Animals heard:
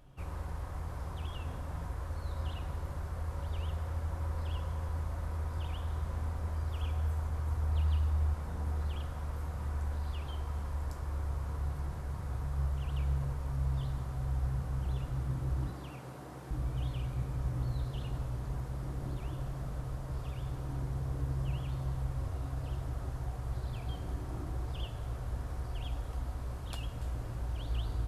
Red-eyed Vireo